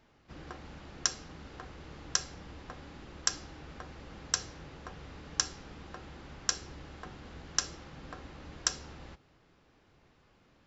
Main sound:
valve